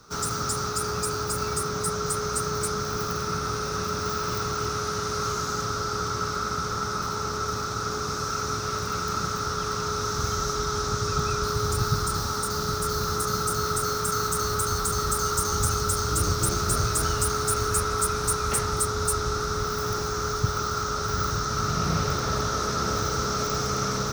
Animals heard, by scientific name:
Magicicada septendecula